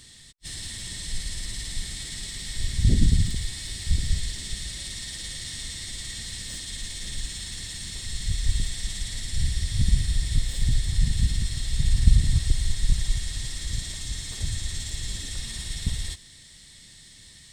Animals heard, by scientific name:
Psaltoda harrisii